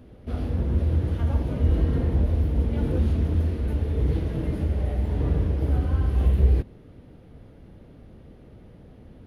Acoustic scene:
subway station